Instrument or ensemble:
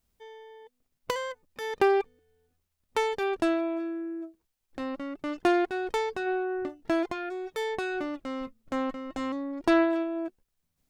acoustic guitar